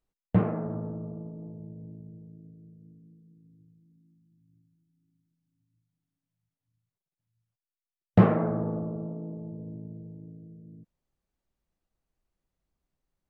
timpano, 71 cm diameter, tuned approximately to A.
played with a yarn mallet, about 3/4 of the distance from the center to the edge of the drum head (nearer the edge).